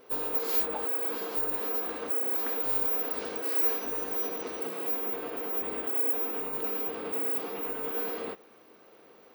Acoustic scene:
bus